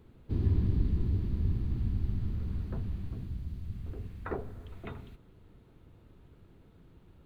Limbo Opener
sound, switch, small, dark, handle